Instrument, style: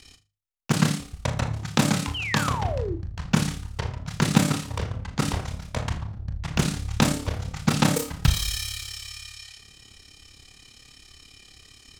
drum kit, pop